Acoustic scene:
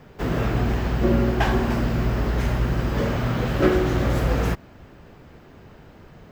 cafe